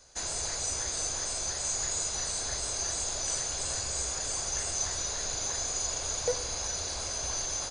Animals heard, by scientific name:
Boana faber